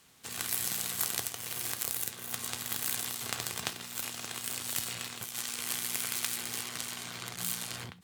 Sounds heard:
tools